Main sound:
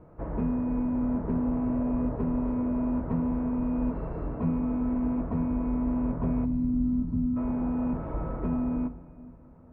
slide rail